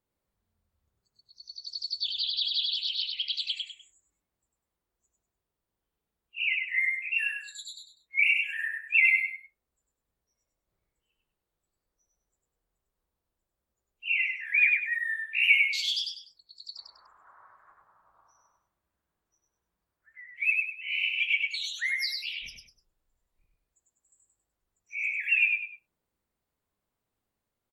common blackbird 35 songs
Blackbird spring song, H4 recording, denoising with audacity.
Silence between each song, you will find the complete sf2 here:
birdsong, blackbird, H4, nature